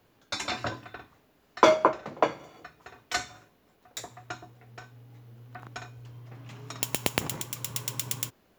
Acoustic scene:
kitchen